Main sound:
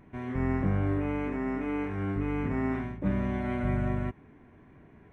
piano